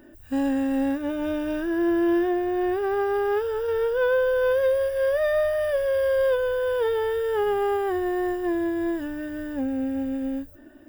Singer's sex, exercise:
female, scales